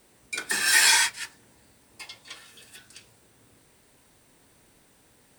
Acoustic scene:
kitchen